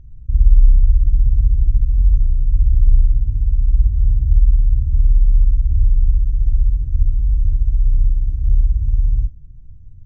Deep Bass Drone
A low, rumbling bass sound with a short little "gurgle" at the end. A creepy sound for scary conditions. Made by low-passing a unisoned saw + subtle FX.